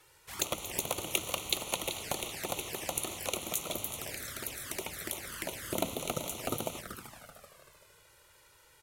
Rain dropping on various textures, recorded with a Zoom H5.
dropping, weather, drops, wet, texture, rain